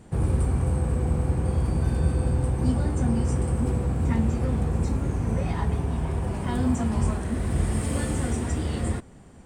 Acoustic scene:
bus